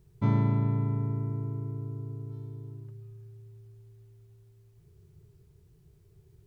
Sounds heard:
acoustic guitar, strum, guitar, plucked string instrument, musical instrument, music